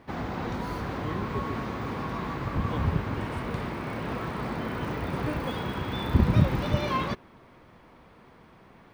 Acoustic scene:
residential area